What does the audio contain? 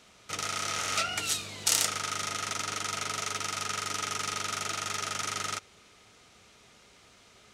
tools sondornova mixing 1
SONDOR NOVA, a high speed 35 mm cinema projector, running in a film sound mixing session (Barcelona). Recorded with MD Sony MZ-R30 & ECM-929LT microphone.